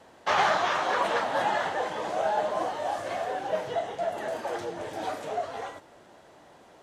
LaughLaugh in medium theatreRecorded with MD and Sony mic, above the people
czech, crowd, audience, prague, auditorium, theatre, laugh